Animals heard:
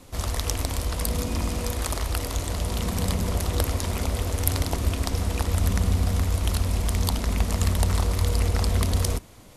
Blue Jay